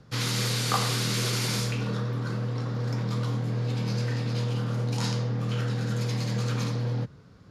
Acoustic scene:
restroom